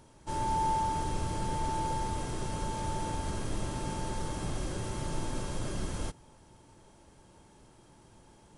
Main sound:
piano